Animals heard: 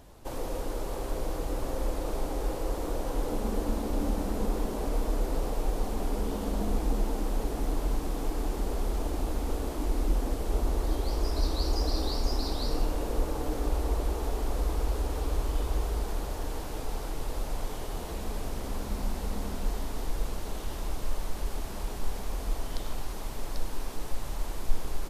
Common Yellowthroat